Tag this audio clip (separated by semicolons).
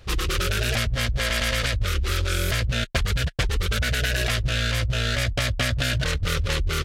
music; melody; 8-bit; video; samples; hit; synth; synthesizer; chords; drums; sounds; game; drum; loop; awesome; sample; loops; digital